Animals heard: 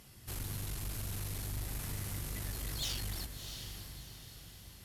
Erckel's Francolin, Hawaii Amakihi